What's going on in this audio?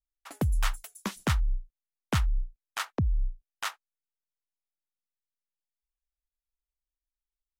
A sound for dance
downtempo, filter, chillout, dj, club, producer, hip, downbeat, hardcore, slow, hip-hop, phat, hiphop, drum, drum-loop